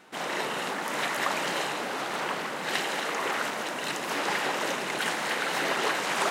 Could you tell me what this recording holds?
sound of waves, a windy day in a marshland